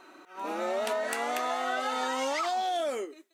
VOCAL CRESCENDO 02
This sample pack contains people making jolly noises for a "party track" which was part of a cheerful, upbeat record. Original tempo was 129BPM. This is a vocal crescendo.
female, male, party, shots, vocals